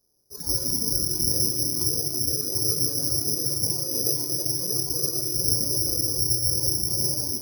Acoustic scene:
subway